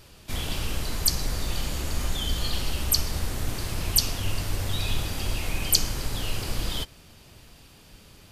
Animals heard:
Blue-headed Vireo, Red Squirrel, Red-eyed Vireo